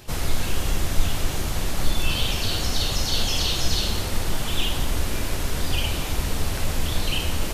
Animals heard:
Ovenbird, Red-eyed Vireo, Wood Thrush